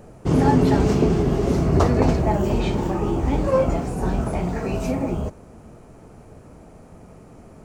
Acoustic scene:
subway